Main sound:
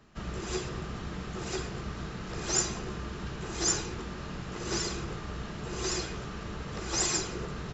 slide rail